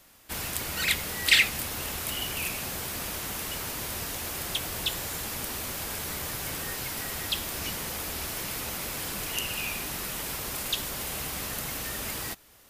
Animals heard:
White-browed Sparrow-Weaver